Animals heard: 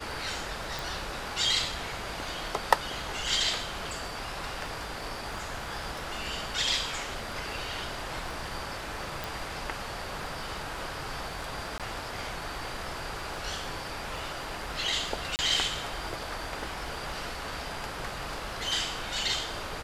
Crimson-fronted Parakeet